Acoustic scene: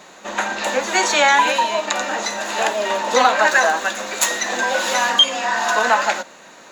crowded indoor